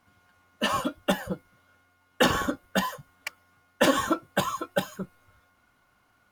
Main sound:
cough